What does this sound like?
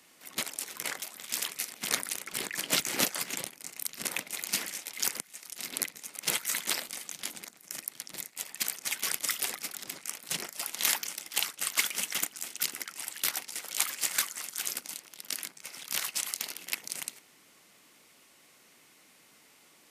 I put some tap water in a ziplock bag was swishing it around in my hand.